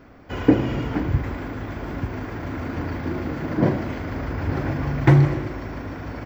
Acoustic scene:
residential area